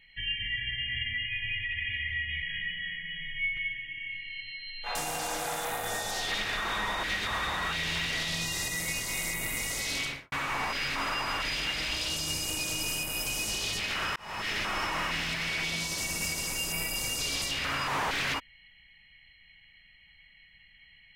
soundnumber DOG41000% dedicatedtoola3hairislong
Dog, horse, Alien, King, EL, sound